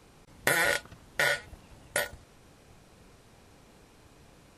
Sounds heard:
fart